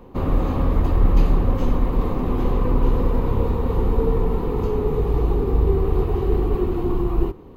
Budapest Metro line 2. The train is going deeper and deeper into the ground between station Stadionok and station Keleti Pályaudvar.
Stereo remix.
railway, subway, vehicle, horror, train, fast, budapest, motor, thriller, metro, field-recording